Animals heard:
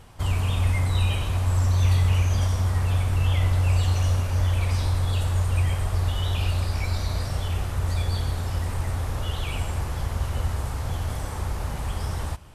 Gray Catbird, Red-eyed Vireo